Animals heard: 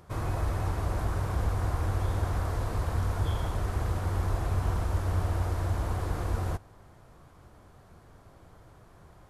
unidentified bird